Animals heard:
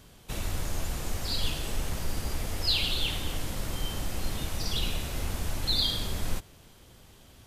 Blackburnian Warbler, Blue-headed Vireo, Hermit Thrush, Red-eyed Vireo